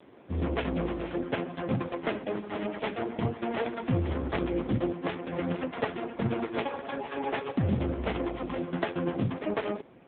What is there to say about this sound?
Groove-synth-loop-130-bpm
rave, techno